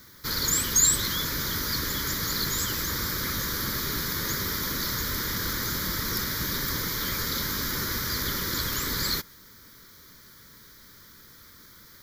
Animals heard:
Red-cheeked Cordonbleu